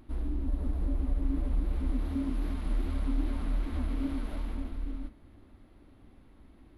nog_ soundscape (cavernous audio)